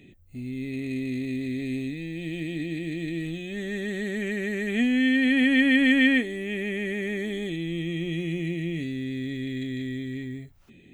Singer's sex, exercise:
male, arpeggios